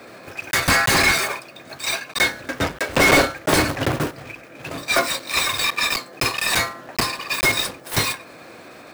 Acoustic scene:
kitchen